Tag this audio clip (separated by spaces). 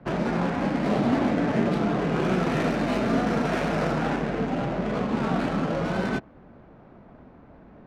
arrival international hall binaural indoor airplane field-recording ambience baggage journey plane trip airport passenger person terminal environment train transport ambient tourism aircraft speech record jet travel tourist traveler departure vacation